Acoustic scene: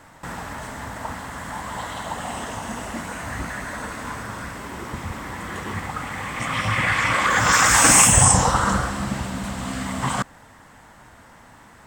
street